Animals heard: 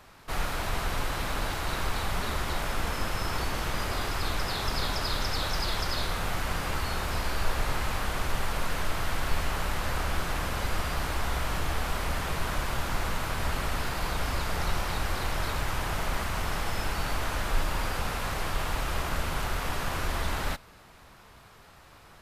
Black-throated Blue Warbler, Black-throated Green Warbler, Ovenbird